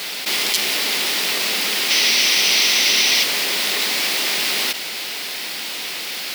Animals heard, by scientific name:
Poecilimon thoracicus